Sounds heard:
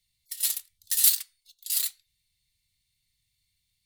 cutlery and silverware, domestic sounds and home sounds